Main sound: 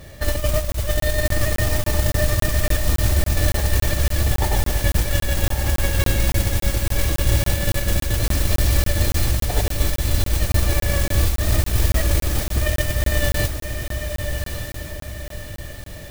mosquito